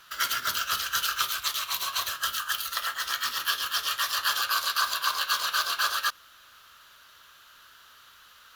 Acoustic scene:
restroom